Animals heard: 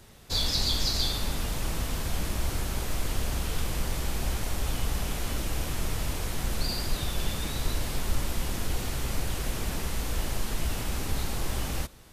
Eastern Wood pewee, Ovenbird